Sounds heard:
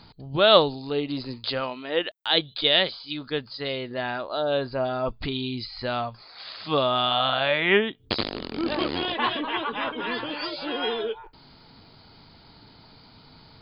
laughter, human voice